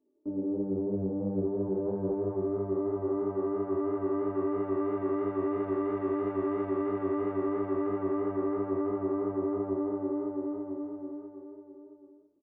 Super FM Pad G2
An evolving pad type sound created on a Nord Modular synth using FM synthesis and strange envelope shapes. Each file ends in the note name so that it is easy to load into your favorite sampler.
digital, drone, evolving, fm, multi-sample, multisample, nord, note, pad, sound-design